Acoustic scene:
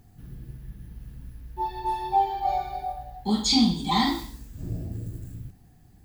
elevator